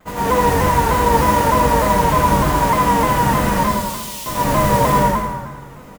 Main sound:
fan